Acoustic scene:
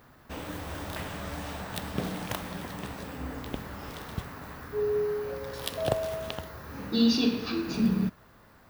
elevator